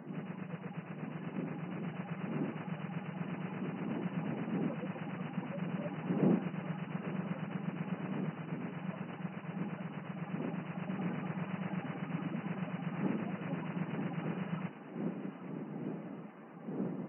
the sound of riding on a bonneville speedmaster motorcycle, such wind